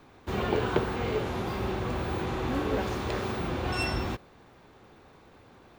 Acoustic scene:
restaurant